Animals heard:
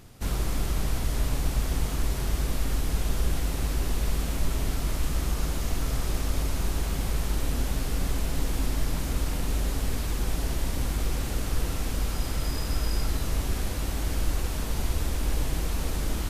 Black-throated Green Warbler